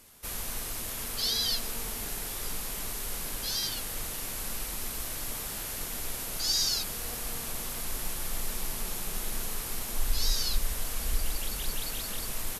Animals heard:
Hawaii Amakihi